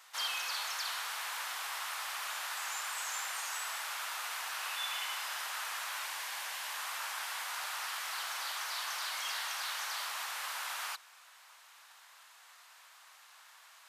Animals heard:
Blackburnian Warbler, Ovenbird, Wood Thrush